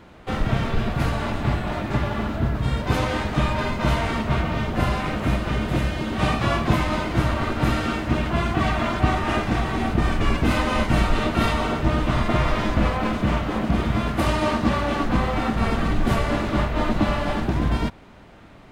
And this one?
bm PittsStPatParade
St. Patrick's day parade in Pittsburgh.
pittsburgh, saint-patrick